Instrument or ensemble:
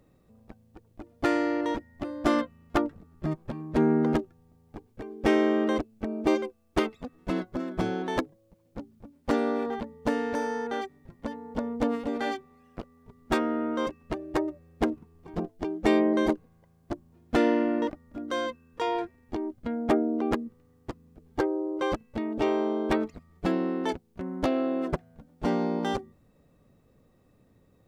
acoustic guitar